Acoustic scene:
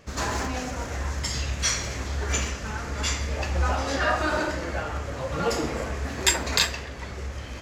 crowded indoor